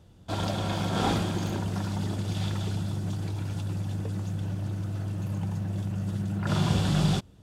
I placed the microphone against the bottom of a running dishwasher. The sound goes through a couple of stages. Mostly muffled wet sounds.
Recorded With Edirol R-1 & Sennheiser ME66.